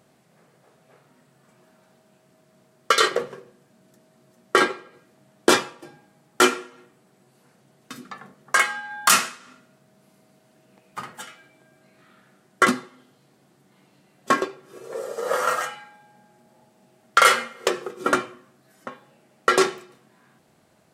Panela- Pan
Som de panela
pots, cooking, kitchen, chef, pan, frying, pot, metal, stove, pans